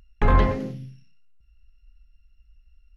Ethereal sounding Chord, G#Maj. Made in ableton and a mix of sampling. I just love the sound.